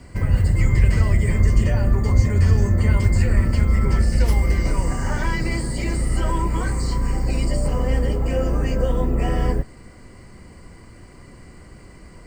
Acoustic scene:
car